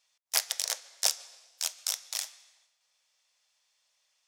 Electricity Sound
Made with Duct tape, reverb and pitch plugin.